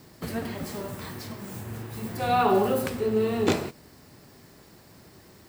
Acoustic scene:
cafe